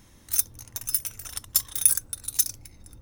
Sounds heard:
keys jangling, domestic sounds and home sounds